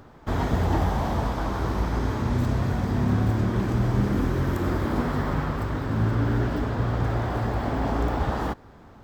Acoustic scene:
street